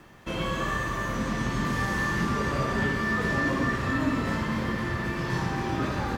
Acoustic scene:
cafe